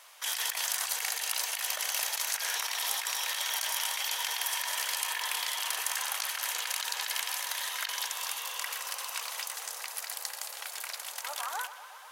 Al parc d' en fondo d' en peixo, de tots els sorolls hem decidit fer el de la font i l' aigua sortint a pressiò, ya que es un soroll bonic i relaxant.